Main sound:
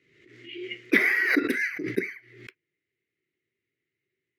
cough